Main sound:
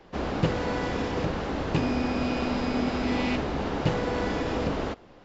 slide rail